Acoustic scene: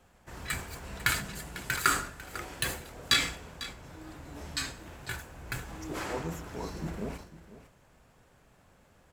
restaurant